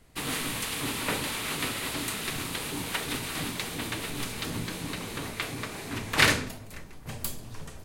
Queneau Ouverture Rideau 02
ouverture et fermeture d'un store à manivelle
manivelle, mechanical, open, player